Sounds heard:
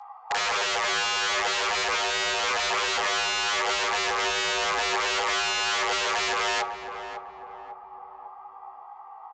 wind instrument and woodwind instrument, musical instrument, music